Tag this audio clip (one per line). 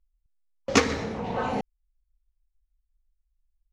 beverage
can
drink
soda
tin-can
trash